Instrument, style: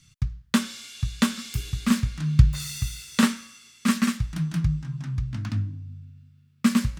drum kit, rock